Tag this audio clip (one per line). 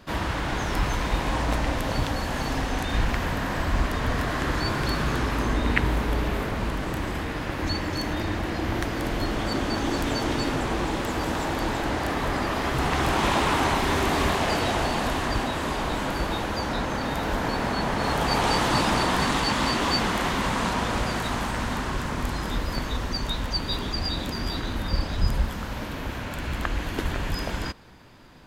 ambience
atmo
general-noise
ambiance
traffic
munich
city
field-recording
atmosphere
noise
town
walking
street
ambient
background
tram
car
people
cars
soundscape